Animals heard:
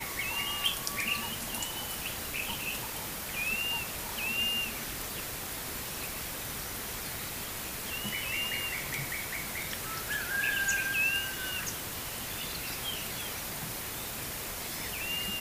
Blue-naped Mousebird